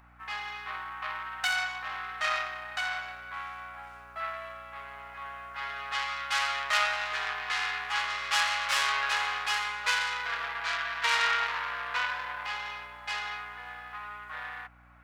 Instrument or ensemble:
solo piano